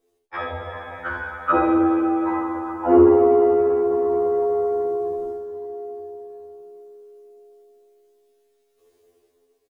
A phrase in style of Debussy and contemporaries.
story-telling, atmosphere